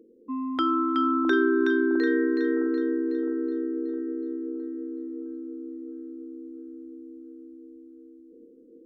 Vibraphone Transition Music Cue
This is a short transitional music cue I made using a vibraphone. This could be used in a cartoon or a story or something. It can be used as an audio cue in between scenes.